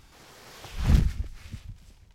thud bassy slam
bassy, slam, thud